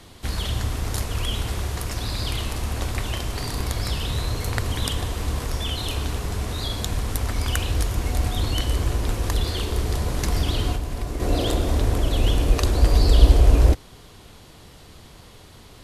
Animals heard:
Eastern Wood-Pewee, Red-eyed Vireo